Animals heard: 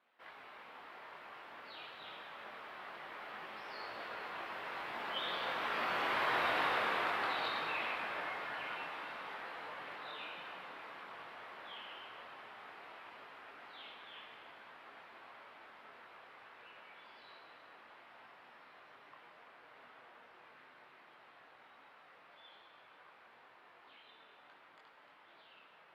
Black-throated Green Warbler, Blue-headed Vireo, Hermit Thrush